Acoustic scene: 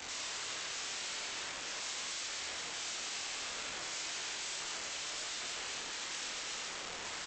subway